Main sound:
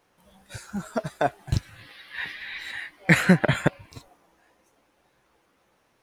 laughter